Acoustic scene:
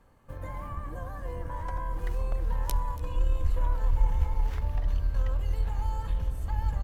car